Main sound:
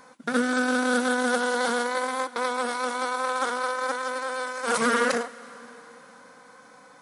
insect buzz